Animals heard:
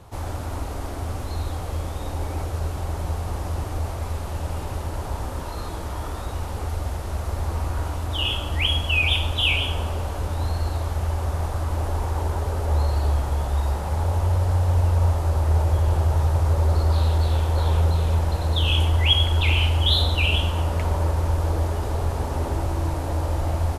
Red-winged Blackbird, Scarlet Tanager